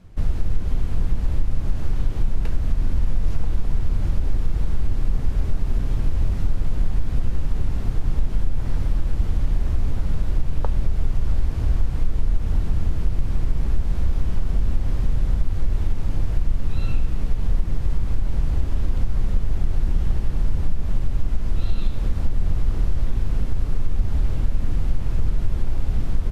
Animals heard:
Unknown